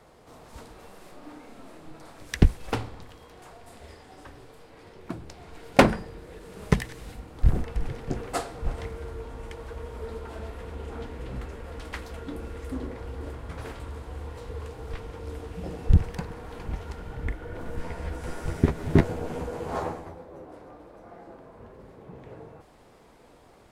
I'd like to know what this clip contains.
Leningradsky railway station hall, echoes. Moscow
Station announcements, movement and distant chatter. People taking English in a Finnish accent. Mic passes X-ray machine. Recorded with Tascam DR-40.
announcement, chatter, departure, english, field-recording, finnish, leningradsky, moscow, railway-station, russia, train